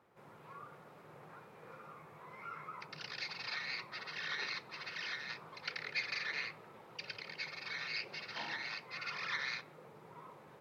ag05aug2012 bpd1k 1third speed
Annas-Hummingbird, avian-acoustics, field-recording